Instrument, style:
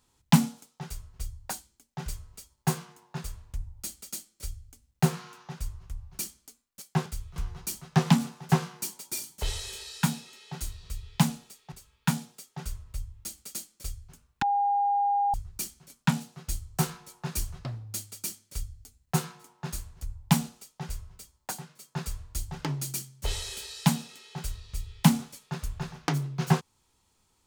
drum kit, neworleans